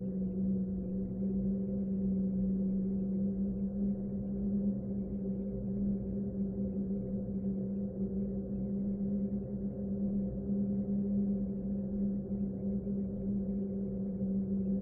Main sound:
wind